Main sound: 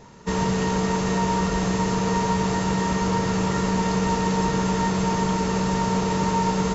pump